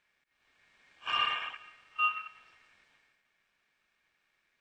Sonido de apagar una mecha.